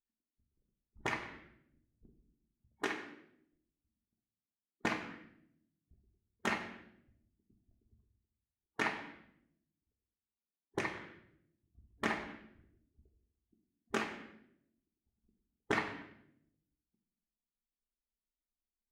Whip Cracks Sound Pack
More whip cracks for you Western fanatics. Hope you like them, they do seem to sound pretty good in my opinion.
western, pop, snap